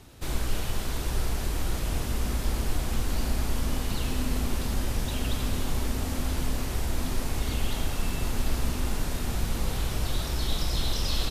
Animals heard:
Ovenbird, Red-eyed Vireo